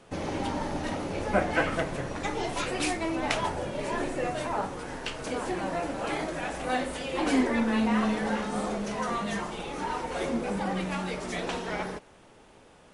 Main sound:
waves